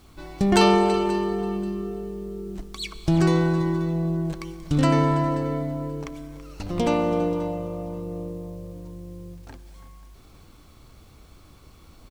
slow, dreamy, 7th chords played on a nylon string guitar.
nylon, guitar, chord, seventh